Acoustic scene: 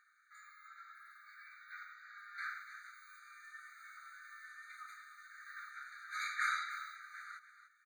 cafe